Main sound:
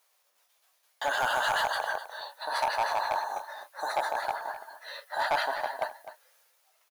laughter